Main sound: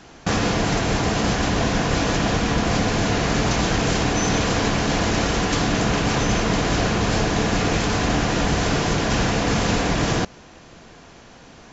fan